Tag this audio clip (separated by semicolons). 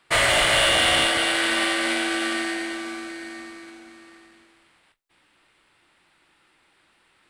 Distorted; Distorted-Drum-Hit; Distorted-Drums; Distorted-One-Shot; Distorted-Single-Hit; Distorted-Splash-Cymbal; Distorted-Splash-Cymbal-One-Shot; Distorted-Splash-Cymbal-Single-Hit; One-Shot; Overblown-Splash-Cymbal; Splash; Splash-Cymbal; Splash-Cymbal-One-Shot; Splash-Cymbal-Single-Hit